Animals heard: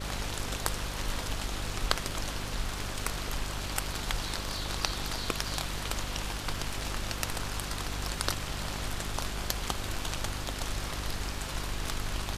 Ovenbird